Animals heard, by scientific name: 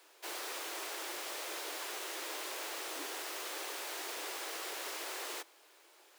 Leptophyes albovittata